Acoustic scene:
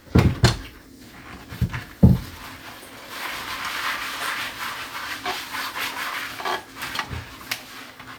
kitchen